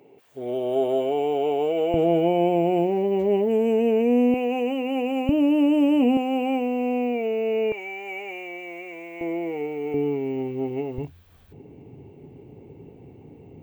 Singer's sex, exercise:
male, scales